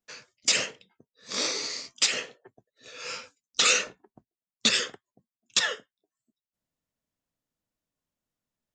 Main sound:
sneeze